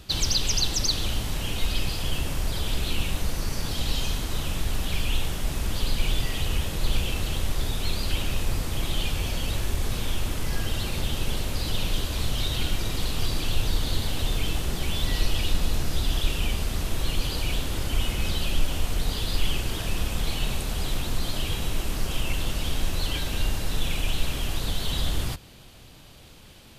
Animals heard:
Chestnut-sided Warbler, Ovenbird, Red-eyed Vireo, Wood Thrush